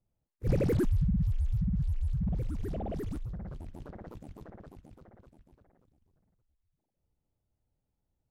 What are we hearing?
made with a wavetable softsynth.